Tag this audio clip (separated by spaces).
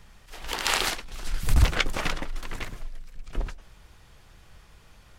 falling air impact paper tossed page rustling shuffling into papers pages